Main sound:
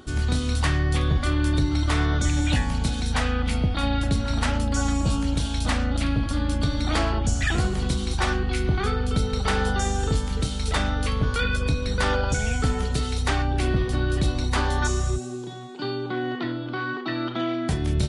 guitar